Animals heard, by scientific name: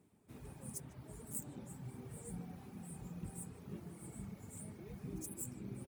Ephippiger ephippiger